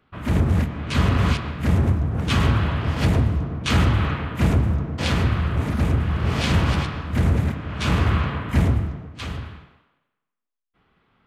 Flesh Factory Nightmare
Industrial sounding rhythmic thumping sfx.
thumping, mechanical, industrial, rythmic